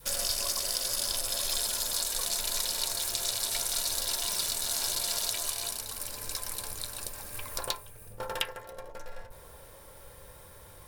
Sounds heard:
sink (filling or washing), water tap and faucet, domestic sounds and home sounds